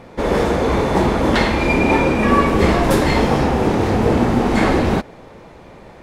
London Underground, Arriving, A
Raw audio of a London Underground train arriving on the Bakerloo line at London Waterloo. The classic "Mind the Gap" can also be heard. Taken around 1:15PM on the weekend, so very crowded (though, you'd be hard pressed to find a time when it isn't crowded!)
An example of how you might credit is by putting this in the description/credits:
The sound was recorded using a "H1 Zoom recorder" on 9th September 2017.
announcement, Arriivng, arriving, bakerloo, gap, london, mind, subway, The, train, tube, underground